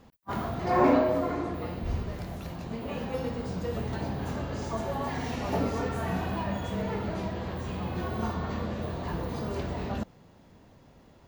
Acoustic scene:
cafe